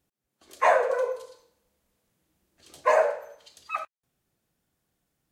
05-Dog barking
Desperate barking of dog